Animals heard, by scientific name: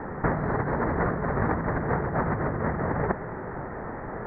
Hyalessa maculaticollis